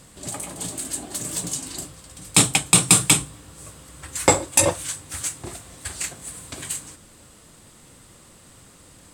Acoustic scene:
kitchen